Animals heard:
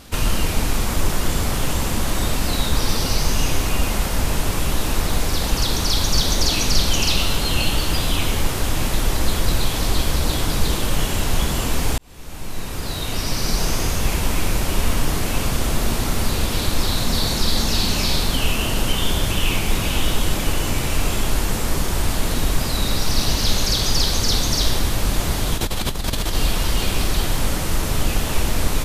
Black-throated Blue Warbler, Blackburnian Warbler, Ovenbird, Red-eyed Vireo, Scarlet Tanager, Veery, Yellow-rumped Warbler